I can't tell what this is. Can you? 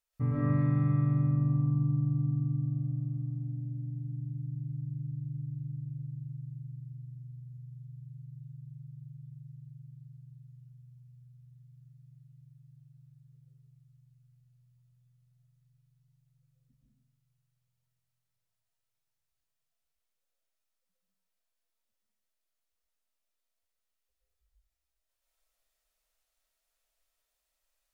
G full up
Standard open G Major chord. Up strum. If any of these samples have any errors or faults, please tell me.
clean, guitar